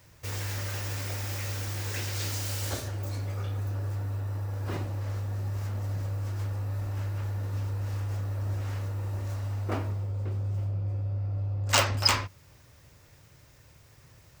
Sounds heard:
door open close, running water, toilet flushing